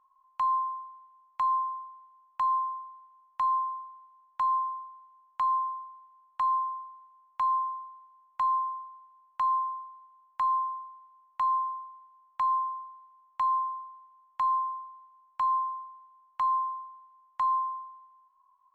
3min bell sound count
it is same repeatdly sound when 3min
bells, long, countdown, count, 3min